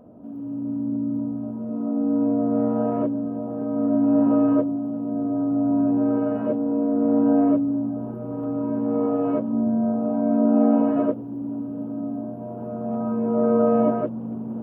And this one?
Horror Atmosphere
Some good old fashioned horror ambience. Made using Mixcraft 9.
loop, Ambience, digital, Horror